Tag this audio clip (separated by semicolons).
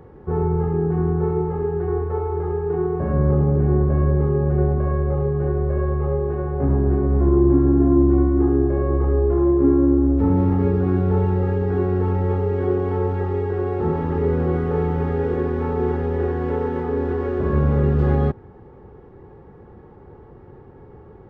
cinematic; Classic; Classical; dark; Piano